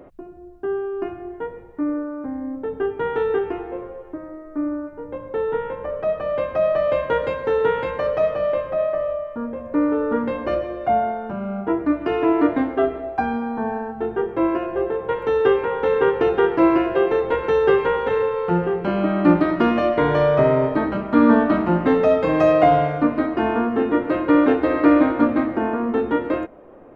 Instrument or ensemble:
solo piano